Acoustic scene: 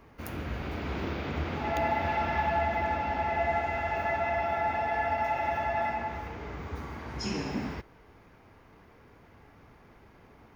subway station